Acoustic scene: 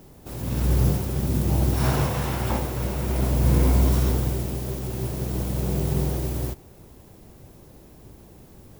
elevator